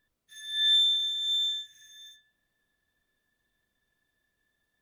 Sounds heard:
glass